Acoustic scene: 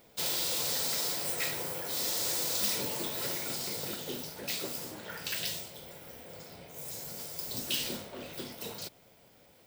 restroom